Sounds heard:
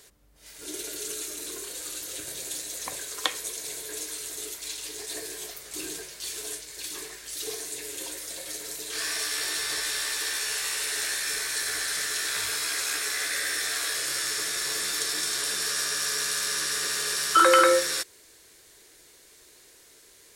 phone ringing, running water